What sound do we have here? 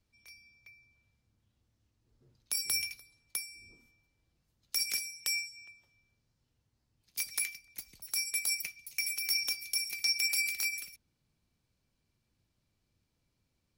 bell ringing
I'm shaking a small hand bell to no rhythm in particular
bell, chime, ring, ringing